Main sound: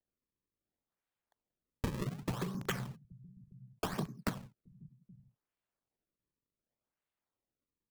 cough